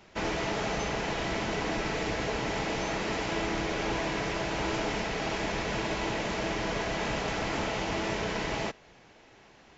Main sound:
fan